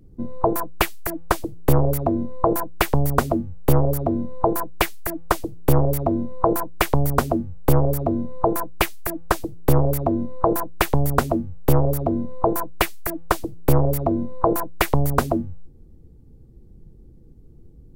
weird electronic soundingDrum loop processed with an octave effect i made in DB-audiowares 'Quantum Fx' created by me, Number at end indicates tempo